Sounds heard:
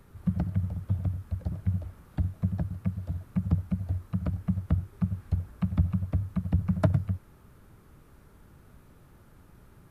computer keyboard, typing, domestic sounds and home sounds